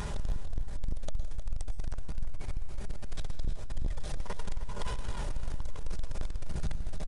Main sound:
mosquito